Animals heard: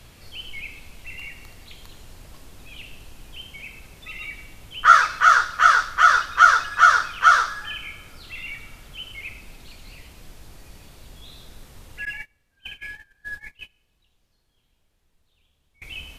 American Crow, American Robin, Blue Jay, Blue-headed Vireo, Red-eyed Vireo